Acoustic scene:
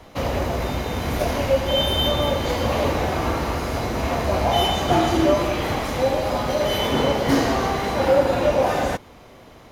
subway station